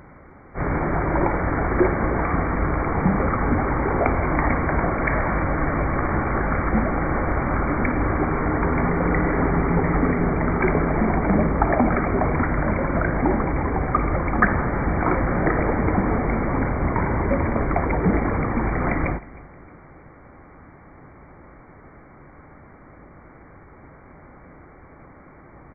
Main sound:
pump